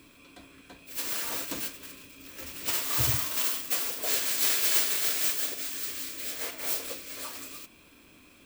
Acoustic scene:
kitchen